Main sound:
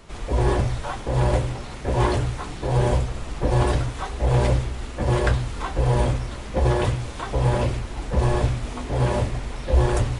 washing machine